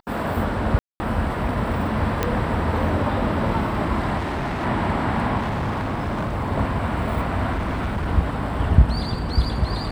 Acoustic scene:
street